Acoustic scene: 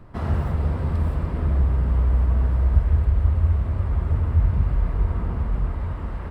car